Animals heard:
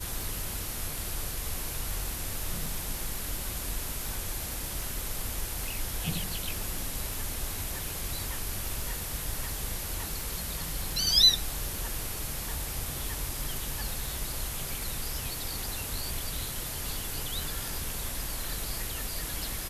Eurasian Skylark, Hawaii Amakihi